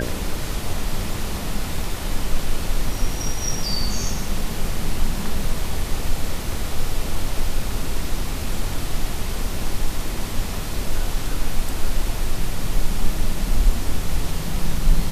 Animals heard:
Black-throated Green Warbler